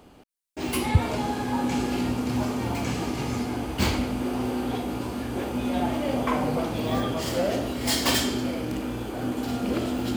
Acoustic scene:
cafe